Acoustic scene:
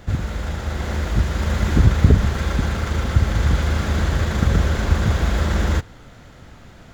street